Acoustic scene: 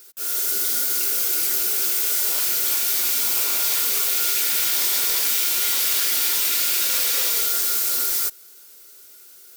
restroom